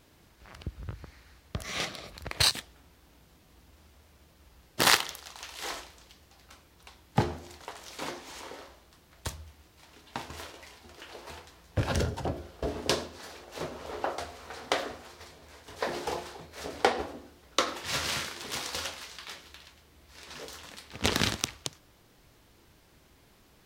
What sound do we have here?
Recording of grabbing assorted products from the cash-register.